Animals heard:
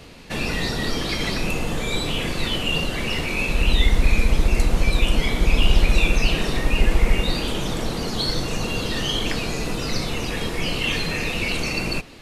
Apapane, Hawaii Amakihi, Red-billed Leiothrix